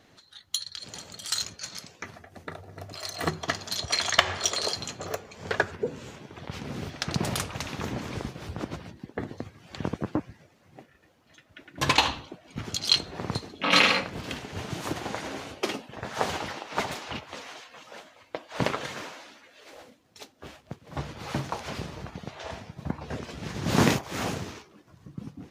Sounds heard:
door open close, footsteps, keychain